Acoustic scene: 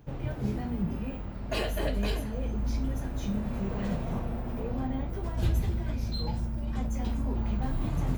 bus